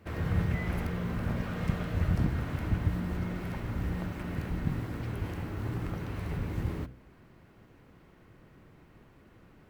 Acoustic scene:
residential area